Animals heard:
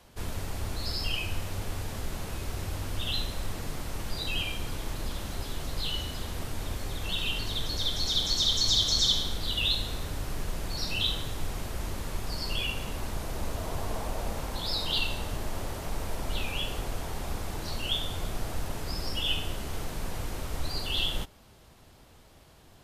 Ovenbird, Red-eyed Vireo